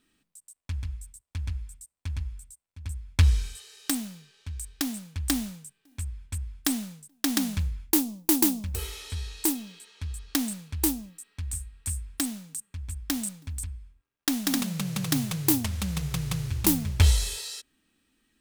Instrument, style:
drum kit, rock